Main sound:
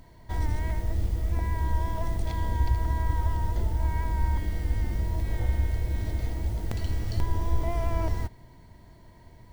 mosquito